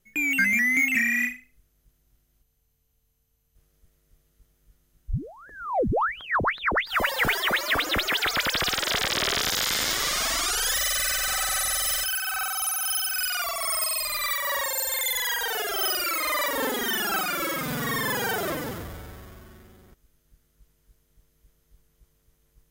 parantaja1 - health recovery instrument 1
some kind of machine I did in one project and called it health-recovery machine. Done with clavia nordlead2
future, sci-fi, machine, imaginary, synthetic, scifi, electric, strange, health-recovery, sounddesign